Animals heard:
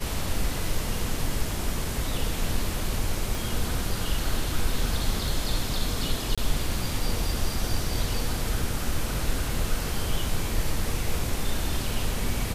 American Crow, Ovenbird, Red-eyed Vireo, Yellow-rumped Warbler